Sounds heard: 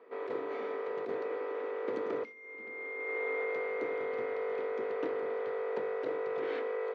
coffee machine, keyboard typing, phone ringing